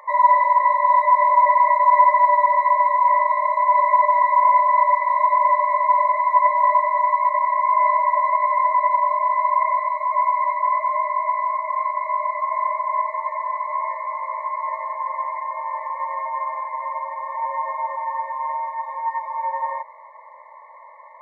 High-pitched, soaring vocal sound with slowly undulating pitch and volume.